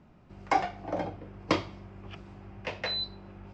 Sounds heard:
coffee machine